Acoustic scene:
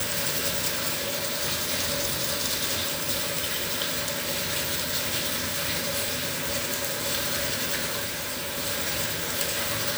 restroom